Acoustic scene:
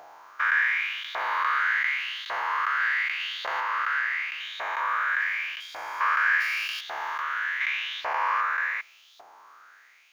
kitchen